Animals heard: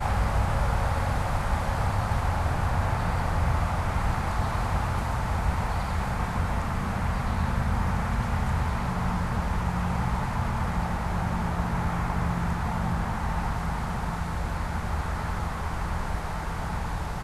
American Goldfinch